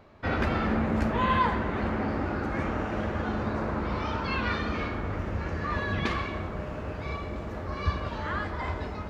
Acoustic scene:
residential area